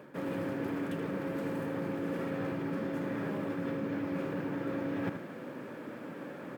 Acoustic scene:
bus